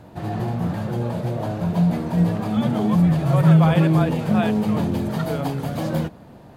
Musicians Jamaa el Fna Everning 1
Evening Atmosphere with street musicians on the buisy place Jamaa el Fna in Marrakech Marokko.
african, Atmosphere, el, Fna, Jamaa, Marokko, Marrakech, Music, north, Public, Travel